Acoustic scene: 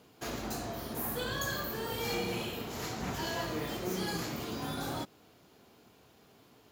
cafe